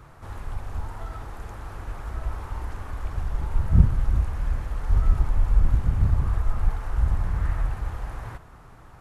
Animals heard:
Canada Goose